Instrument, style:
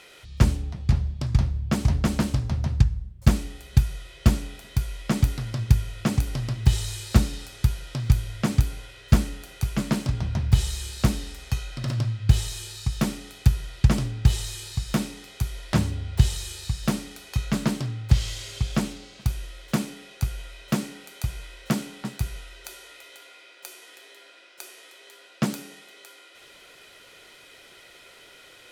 drum kit, jazz